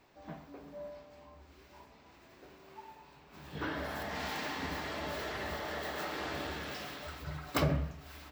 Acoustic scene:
restroom